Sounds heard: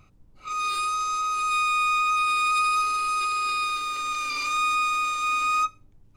bowed string instrument, musical instrument, music